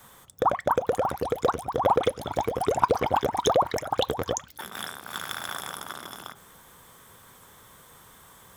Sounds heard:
gurgling, water